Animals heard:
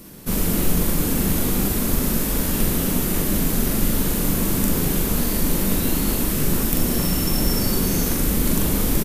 Black-throated Green Warbler, Eastern Wood pewee